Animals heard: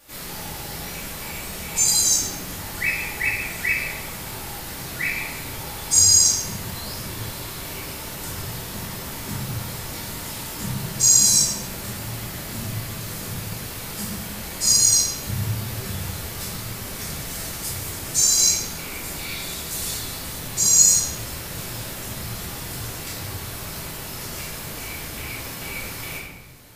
Gray-backed Camaroptera, Slate-colored Boubou, Yellow-breasted Apalis